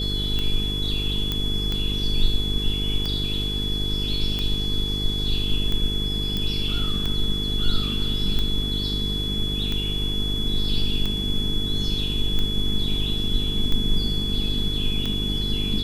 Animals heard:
American Crow, Eastern Wood pewee, Ovenbird, Red-eyed Vireo